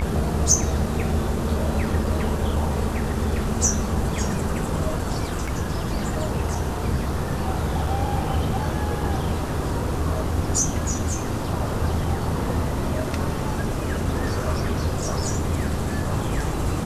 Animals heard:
Rufous-capped Warbler, Rufous-naped Wren